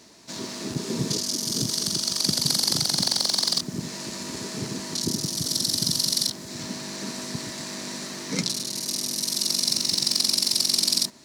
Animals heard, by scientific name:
Chorthippus biguttulus